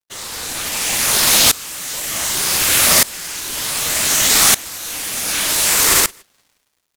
JK Bullroarer
processed and manipulated, sounds like strings.
strings, sci-fi, manipulation, processed